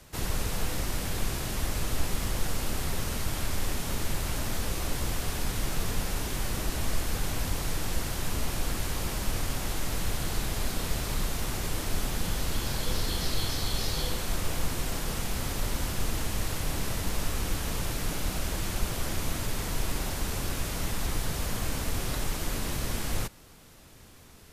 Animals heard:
Ovenbird